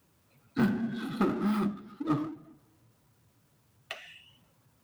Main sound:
sigh